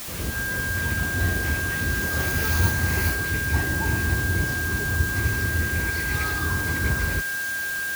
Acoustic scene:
park